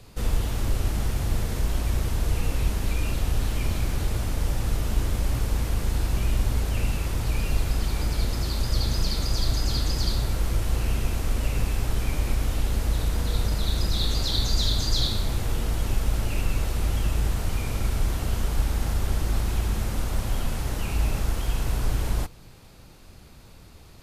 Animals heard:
American Robin, Ovenbird